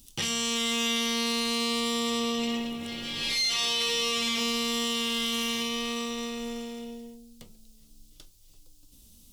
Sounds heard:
bowed string instrument, musical instrument, music